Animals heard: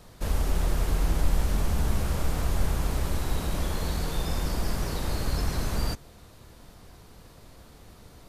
Winter Wren